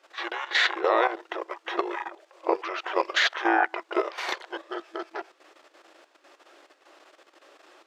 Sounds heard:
laughter, human voice